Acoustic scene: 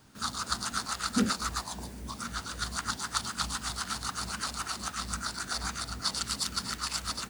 restroom